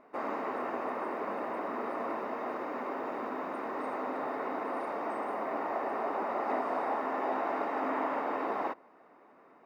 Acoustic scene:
street